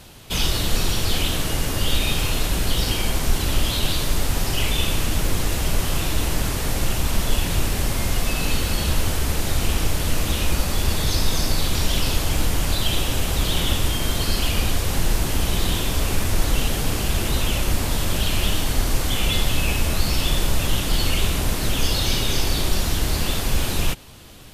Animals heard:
Hermit Thrush, Indigo Bunting, Red-eyed Vireo, Wood Thrush